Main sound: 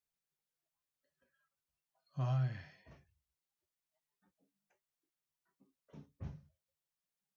sigh